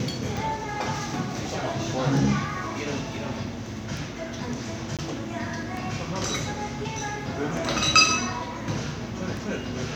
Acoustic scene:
crowded indoor